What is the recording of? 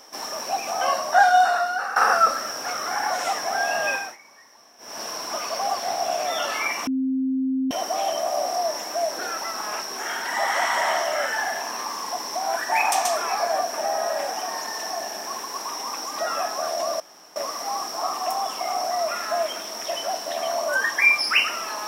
Lokelani Ambience
This is a recording taken out my bedroom window early in the morning. You will hear doves, mynah birds, shama thrushes (the beautiful warbly one) and of course our "beloved" wild chickens.
hawaii, field-recording, birds, rooster